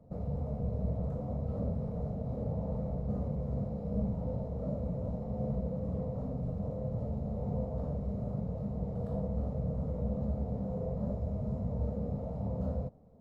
ambient noise
sci-fi/cave background noise I created for a game I worked on. The mechanical/windy sounds are an edited recording of my washing machine.
scifi, drips, mechanical, syfy